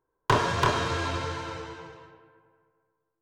Crime and Chaos
Dun-dun! A meager attempt at re-creating a sound design popularized in Law and Order and parodied in Adventure Time, Community and probably others.
Used Delay, Paulstretch, Pitch shift and Reverb effects. Edited with Audacity.
Plaintext:
HTML:
bang, cinematic, climactic, climax, decision, discovery, echo, epic, gravel, hammer, hit, judge, judgement, law-and-order, revelation, scene-change, screen-fade, tension, transition, wood, wooden